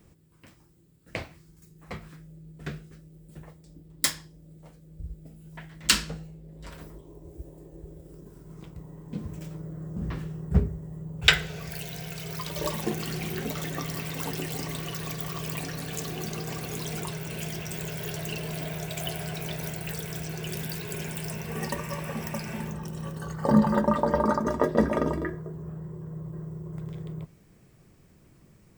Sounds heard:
door open close, footsteps, light switch, running water